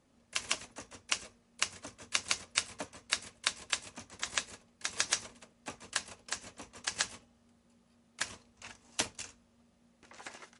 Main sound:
bell